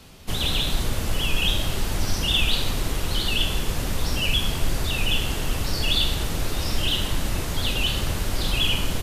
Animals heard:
Red-eyed Vireo